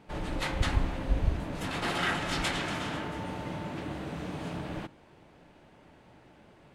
Several huge excavators working on demolition. Big metal scraps dropped in containers. Some ambience from passing people, kids on playground nearby and airplane passing.
trash-container, metal, noise, excavators, human-ambience, volvo, field-recording, industrial, demolition